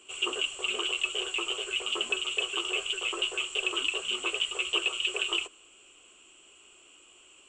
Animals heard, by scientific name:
Boana faber, Leptodactylus latrans, Sphaenorhynchus surdus